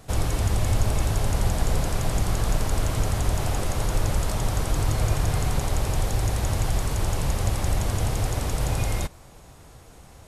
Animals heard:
Wood Thrush